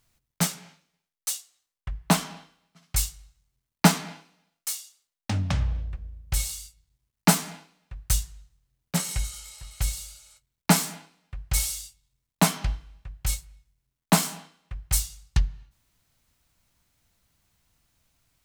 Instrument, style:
drum kit, rock